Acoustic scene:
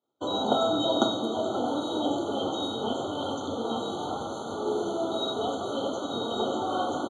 subway station